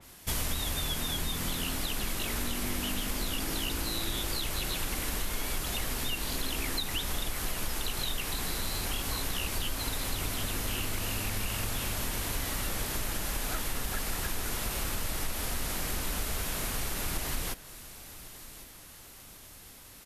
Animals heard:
Eurasian Skylark